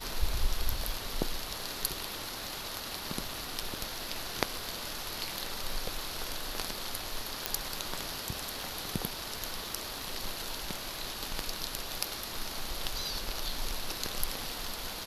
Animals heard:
Eurasian Skylark, Hawaii Amakihi